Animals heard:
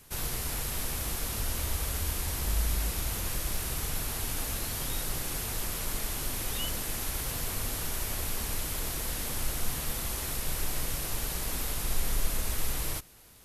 Hawaii Amakihi